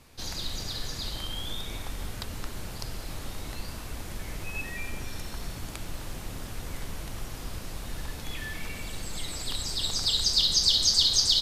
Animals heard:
Black-and-white Warbler, Eastern Wood pewee, Ovenbird, Wood Thrush